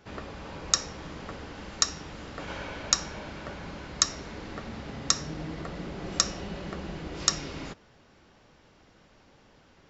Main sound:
valve